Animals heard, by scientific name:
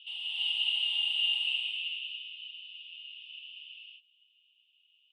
Diceroprocta grossa